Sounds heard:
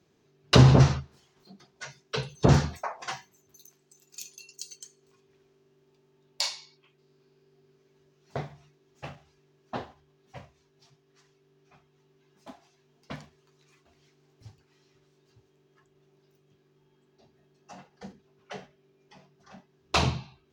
door open close, footsteps, keychain, light switch